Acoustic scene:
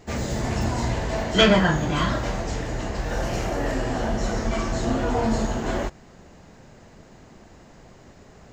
elevator